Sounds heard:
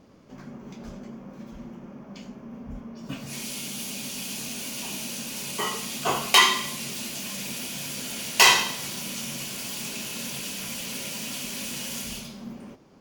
cutlery dishes, footsteps, running water